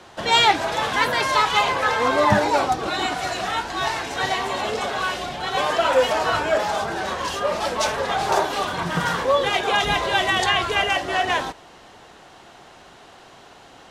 crowd int medium busy Haitian man on megaphone
busy, crowd, int, medium, megaphone